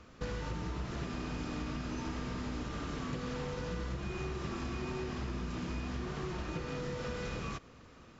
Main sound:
slide rail